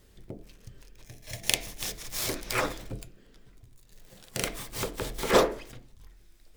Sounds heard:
domestic sounds and home sounds